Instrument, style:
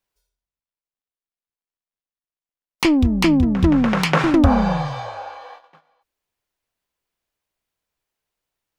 drum kit, hiphop